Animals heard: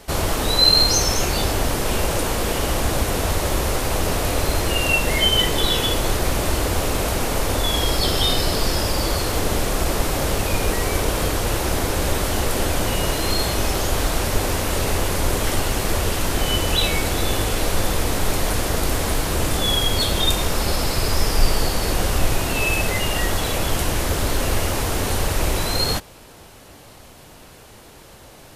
Hermit Thrush, Orange-crowned Warbler